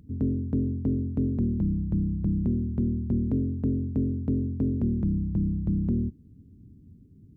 Bass Barkley - 4 bar - 140 BPM (no swing)
Acid-sized sample made with FruityLoops. I can't find out why I didn't make a track with this bass, I remember that I begun one... Anyway, hope you enjoy it!
bass, bigbeat, breakbeat, dance, electro, electronic, fruityloops, loop, music, sample, synth, techno, trance